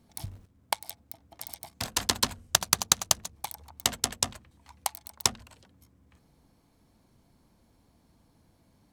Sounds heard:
typing, domestic sounds and home sounds